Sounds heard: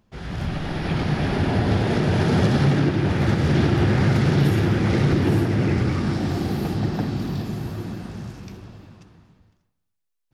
vehicle